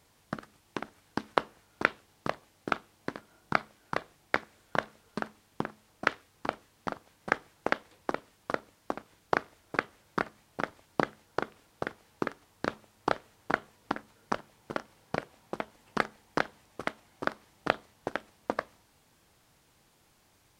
Hard-soled sneakers on a tile floor with a fast pace. Recorded using a Shure SM58 microphone.